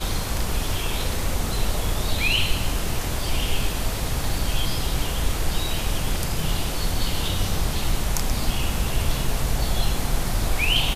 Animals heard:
Black-throated Green Warbler, Eastern Wood pewee, Great Crested Flycatcher, Red-eyed Vireo